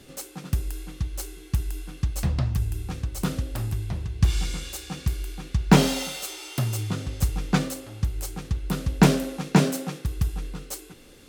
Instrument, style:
drum kit, jazz